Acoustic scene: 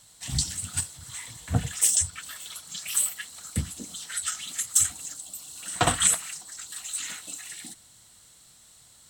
kitchen